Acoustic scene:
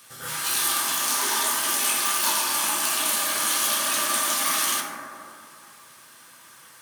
restroom